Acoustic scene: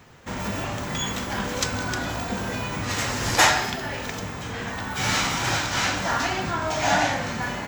crowded indoor